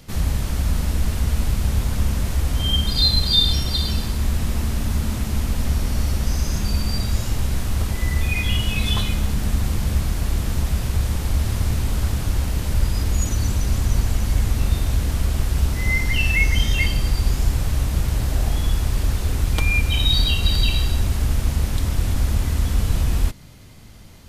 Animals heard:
Black-throated Green Warbler, Hermit Thrush